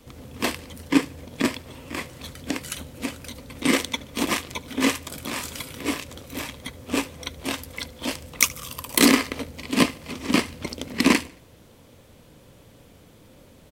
Eating Chips
Eating some munchies. Recorded with a ZOOM H2N and MY MOUTH!
Food, Crunch, Chips, Eating